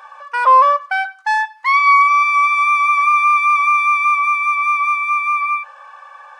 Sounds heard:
wind instrument and woodwind instrument, musical instrument, music